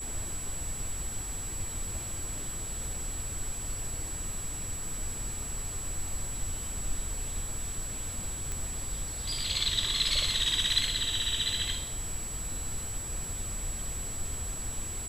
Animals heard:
Hairy Woodpecker